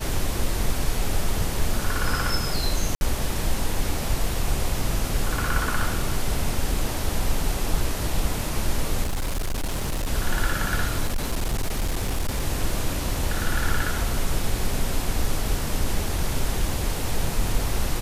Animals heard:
Black-throated Green Warbler, Downy Woodpecker